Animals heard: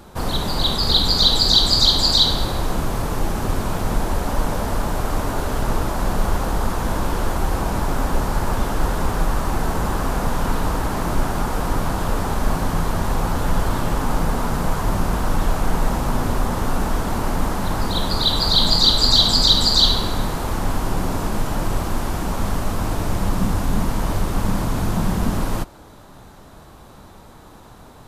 Ovenbird